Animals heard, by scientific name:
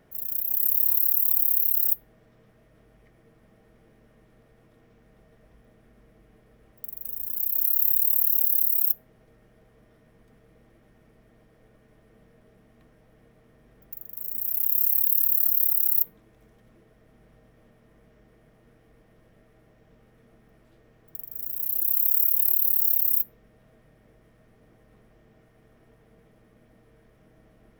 Saga hellenica